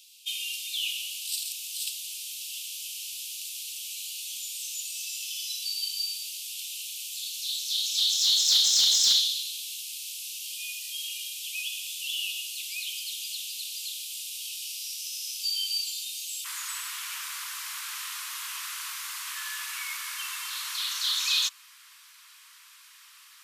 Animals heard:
Black-throated Green Warbler, Blackburnian Warbler, Hermit Thrush, Ovenbird, Scarlet Tanager